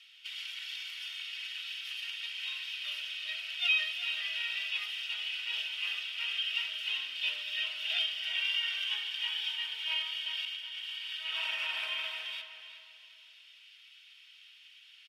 Content warning
This is an old gramophone with a 78rpm vinyl-record. The sounds include the winding-up, the placement of the needle, crackle-noise and other surface sounds of the vinyl, lifted-up needle and the sound of the vinyl record-player stopping.
Recorded in stereo on a Zoom H4 handheld recorder.
warm-vinyl, crackle, vinyl, surface-noise, gramophone, record, gramophone-noise, hiss